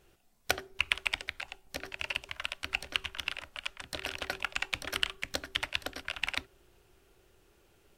Mechanical keyboard typing
G413 typing sounds. Not particularly noisy. Pretty generic typing sound for universal purposes.
Lately everyone's been hyped over deep thoccs, but I find those pretty unusable for SFX in videos etc., cuz they're just not the typical typing sound.